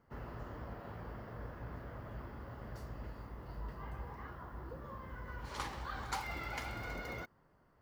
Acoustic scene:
residential area